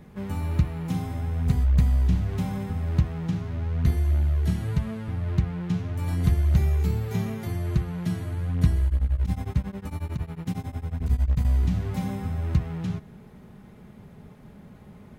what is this
BACKGROUND MUSIC for your project
Try out this loop! has a catchy vibe to it. I hope it works for you1 I made it using a Casio ctk-6250.
credit
"Background music from Nicholas The Octopus Camarena"
Nicholas "The Octopus" Camarena
camarena, loops, listen, nicholas, loop, theme, octopus, element, free, sampling, roytal, instrument, background, instrumental, music